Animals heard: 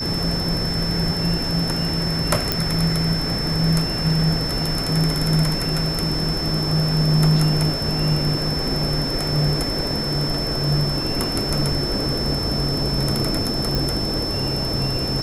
Tufted Titmouse